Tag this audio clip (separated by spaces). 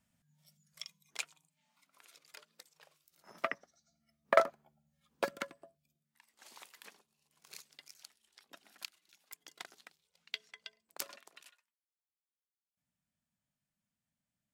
impact wood stone pile hit floor